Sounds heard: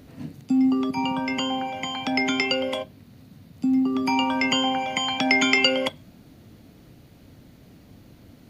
phone ringing